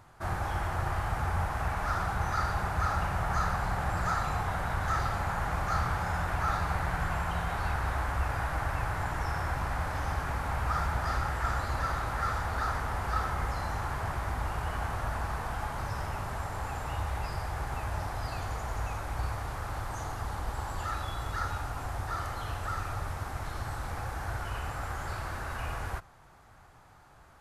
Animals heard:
American Crow, Gray Catbird